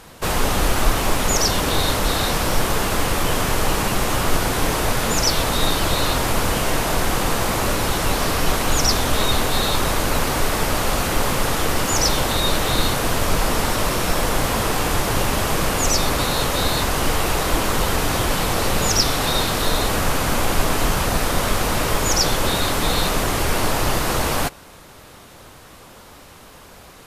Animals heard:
Mountain Chickadee